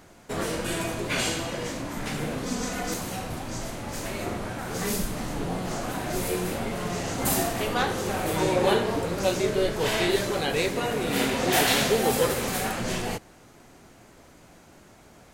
20Toma1PALOMINORestauranteVOCESCaldodecostilla
field-recording, grabacion-de-campo, paisaje-sonoro, palomino-sounds, proyecto-SIAS-UAN, SIAS-UAN-project, sonidos-de-palomino, soundscape